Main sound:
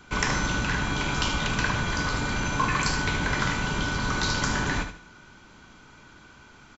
pump